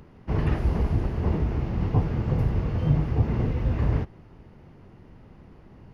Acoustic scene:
subway